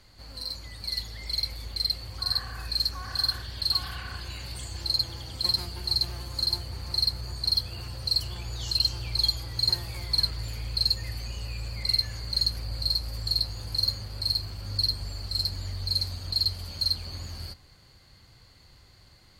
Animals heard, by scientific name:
Gryllus campestris